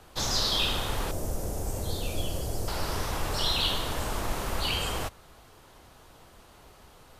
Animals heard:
Black-throated Blue Warbler, Ovenbird, Red-eyed Vireo